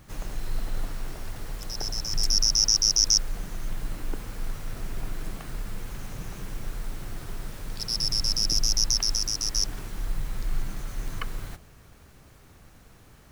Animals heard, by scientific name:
Svercus palmetorum